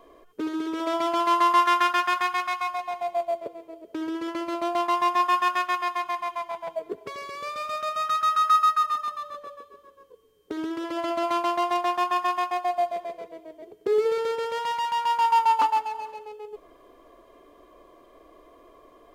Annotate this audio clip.
trem wah
Sound is guitar into Danelectro tremolo and ME-30 on a wah setting. Not much else that I can remember. Another example of me trying to rip off Throbbing Gristle.
vocal, bend, voice, wah, tremolo, guitar